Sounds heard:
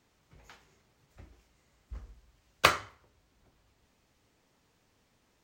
footsteps, light switch